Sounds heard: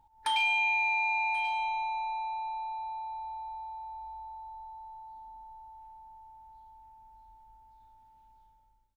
bell, doorbell, door, domestic sounds and home sounds, alarm